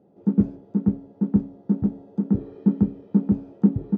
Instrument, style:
drum kit, rock